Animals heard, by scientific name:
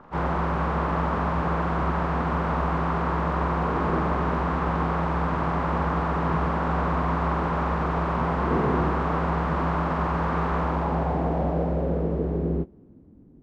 Conocephalus fuscus